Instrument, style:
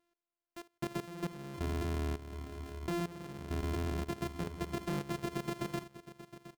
drum kit, rock